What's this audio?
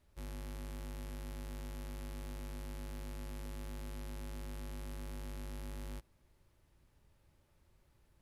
Tascam 246 (Buzz) 2
Induction coil pickup recording of a Tascam 246 four track cassette recorder. Recorded with a Zoom H5 portable recorder and a JrF Induction Coil Pick-up
electronic, experimental, cassette-tape, fx, 4-track, effect, four-track, tascam, soundscape, drone, field-recording, sci-fi, electromagnetic, noise, dark, cassette, abstract, tape-machine, induction-coil